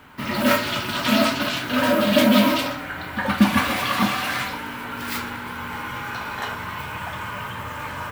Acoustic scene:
restroom